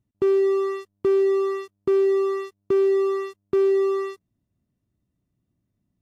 School Bell Tone 2
Electronic school bell tone. Ripped from my school alarm system.